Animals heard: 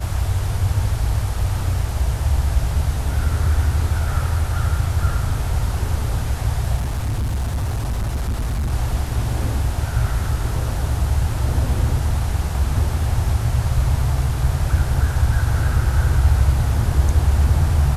American Crow